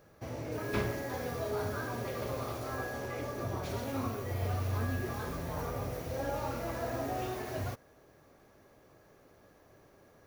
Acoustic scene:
cafe